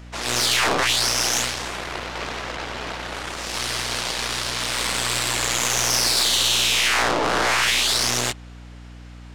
Radio Noise 3
Some various interference and things I received with a shortwave radio.
Interference, Noise, Radio, Radio-Static, Static